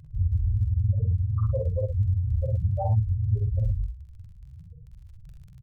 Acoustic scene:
car